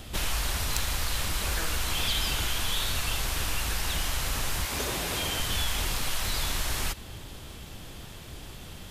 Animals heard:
Blue Jay, Red-eyed Vireo, Scarlet Tanager